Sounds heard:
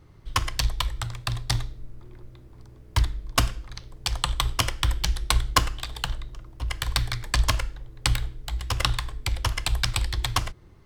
computer keyboard, typing, domestic sounds and home sounds